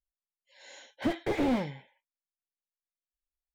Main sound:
throat clearing